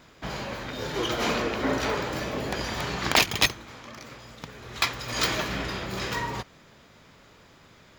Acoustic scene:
restaurant